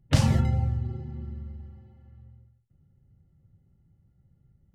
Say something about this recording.
I made this sound for when a character in a video game takes damage. Enjoy!
damage, game-sound, hit, hp, video-game